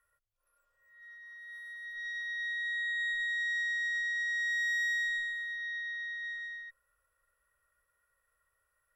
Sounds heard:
wind instrument and woodwind instrument, musical instrument, music